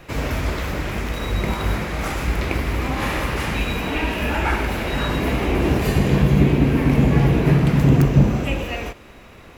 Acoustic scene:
subway station